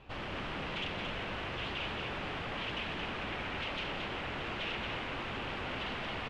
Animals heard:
Red-eyed Vireo